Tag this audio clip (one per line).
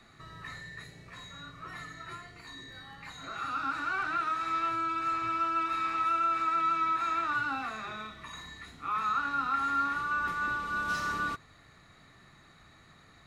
india
Goa
religious
chant
mantras
sining
prayer
chants
North
temple